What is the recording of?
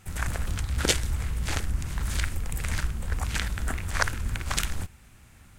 steps in the woods 01
walking in a urban forest, with leaves and foliage on ground.
birds on background.
footsteps, forest, step, steps, walk, walking, woods